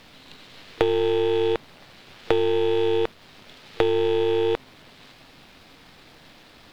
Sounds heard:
telephone, alarm